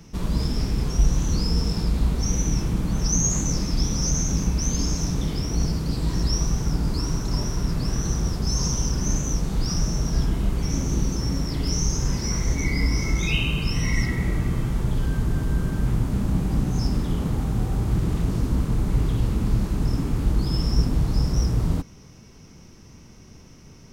summer on the balcony
balcony, field-recording, summer, test